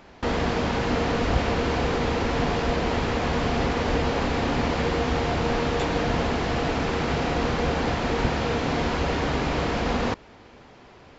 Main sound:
fan